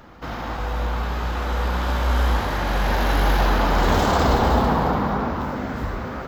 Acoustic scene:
residential area